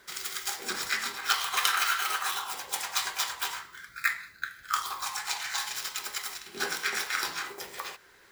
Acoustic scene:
restroom